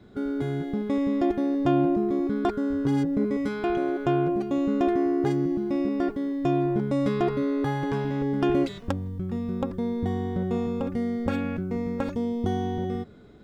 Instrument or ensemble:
acoustic guitar